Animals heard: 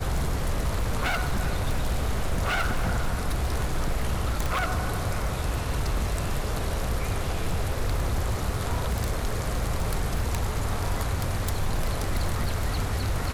Canada Goose, Northern Cardinal, Red-winged Blackbird